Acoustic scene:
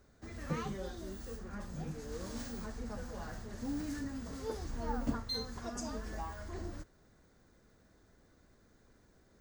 bus